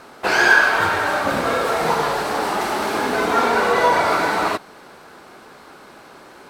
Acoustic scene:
crowded indoor